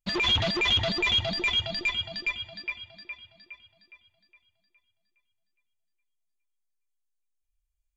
Short looped sequence processed with variable BPF, feedback delay line and reverb effects.
reverb, softsynth, delay, synthesis